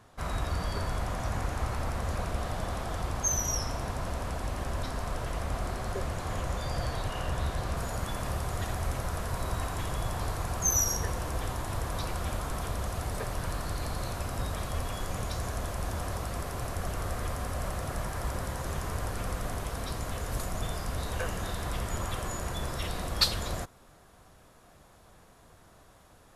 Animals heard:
Black-capped Chickadee, Red-winged Blackbird, Song Sparrow